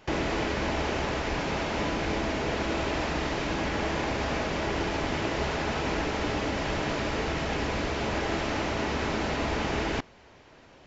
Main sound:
fan